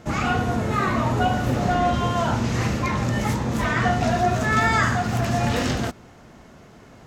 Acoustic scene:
crowded indoor